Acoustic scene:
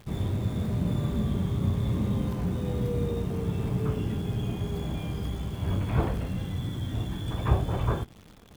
subway